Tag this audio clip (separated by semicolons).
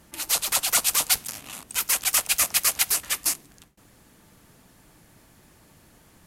Belgium; CityRings; mySound